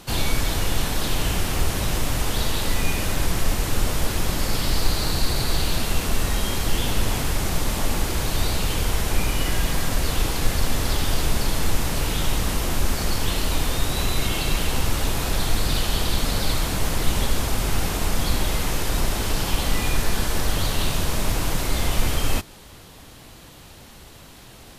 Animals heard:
Eastern Wood pewee, Hermit Thrush, Ovenbird, Pine Warbler, Red-eyed Vireo, Wood Thrush